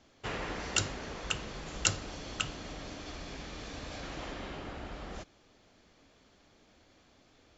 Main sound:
valve